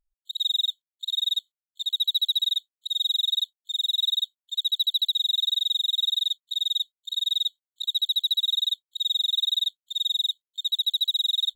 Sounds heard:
cricket, insect, wild animals, animal